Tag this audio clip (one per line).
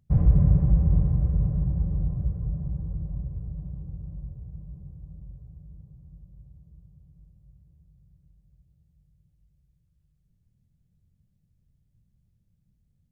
collab
drum
Icebreaker
kick
loops